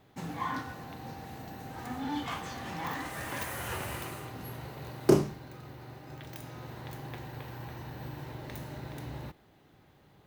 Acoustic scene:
elevator